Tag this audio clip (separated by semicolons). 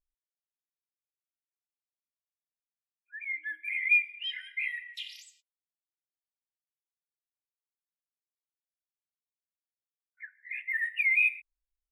blackbird; dawn; flute; garden; isolated; park; song; whistling